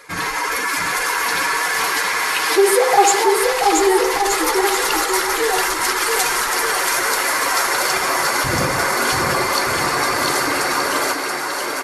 TCR Sonicsnaps HCFR Anouck,Naïg,Florine,Clara-toilettes
pac, TCR